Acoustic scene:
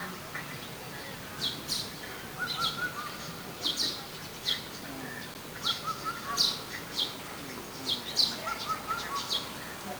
park